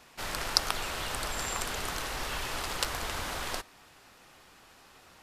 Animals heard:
Brown Creeper